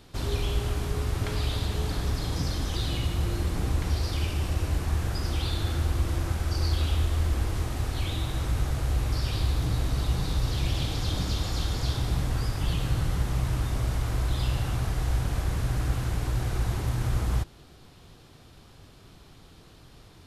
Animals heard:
Ovenbird, Red-eyed Vireo